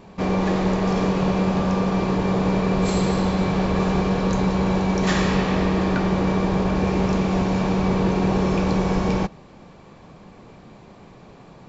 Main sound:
pump